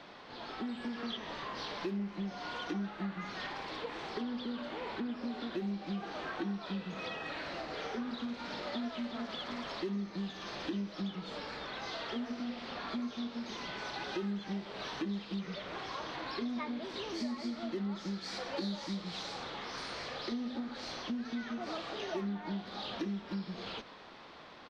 Calao Terrestre 04
Song of two males of Southern Ground Hornbill (Calao terrrestre, scientific name: Bucorvus leadbeateri), and ambient sounds of the zoo.
Barcelona, Calao, Spain, Zoo, ZooSonor, animals, birds, field-recording